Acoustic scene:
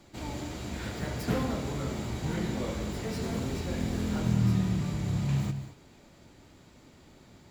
cafe